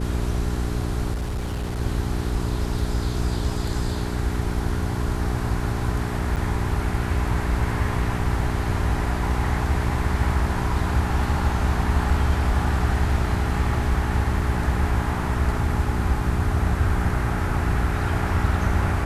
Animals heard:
Ovenbird